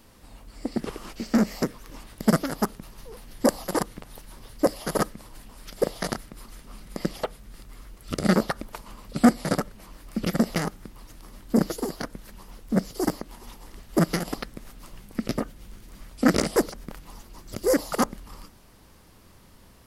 bunny left ear
Bunny has his left ear stroked and makes a purring sound.
snuffles, wheeze, gurgle, purr, rabbit